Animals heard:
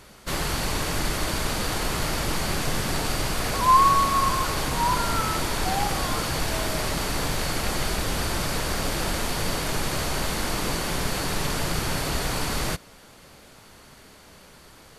Common Potoo